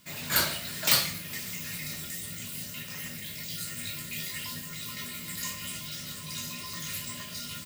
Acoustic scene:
restroom